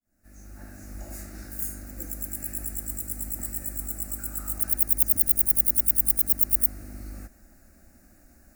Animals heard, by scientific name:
Pholidoptera stankoi